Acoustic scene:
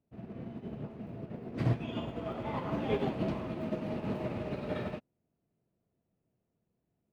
subway station